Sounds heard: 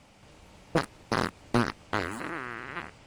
fart